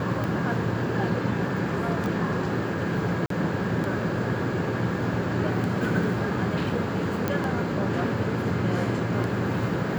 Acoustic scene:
subway